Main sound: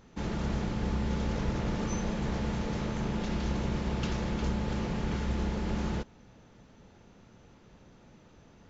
fan